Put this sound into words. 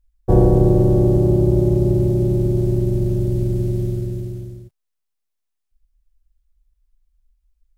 cello bell 3
Violoncello SFX Recorded
Cello, Bell, Violoncello, Hit, Cluster